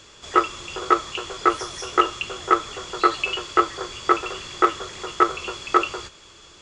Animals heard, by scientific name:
Boana faber, Boana leptolineata, Elachistocleis bicolor, Sphaenorhynchus surdus